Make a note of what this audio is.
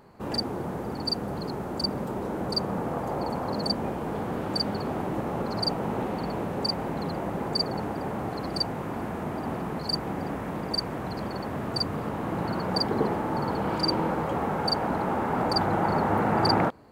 crickets around motorway
Autumn. Chirr of crickets near the motorway. Noise of passing cars.
Recorded at 2012-11-02.
cars, chirr, city, crickets, noise, street, town